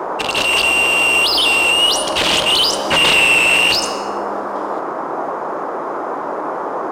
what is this
About 10 years ago my friend gave me a guitar he found in the garbage. This is one of the horrible and interesting sounds it would make. These sounds were recorded originally onto a cassette tape via my Tascam Porta07 4-track. This sound is longer and fluctuates in pitch somewhat and you can hear the strings.
broken, distortion, feedback, guitar, harsh